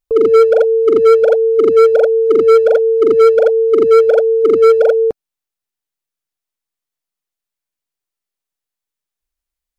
I mixed a sound looking like the sound navigation of a submarine.
I used severals and differents effects like the phaser on a sinusoïdal sound.
I changed the frequency and the rythm which is slowly in order to make this sound.
field-recording, mixed, navigation, sound, submarine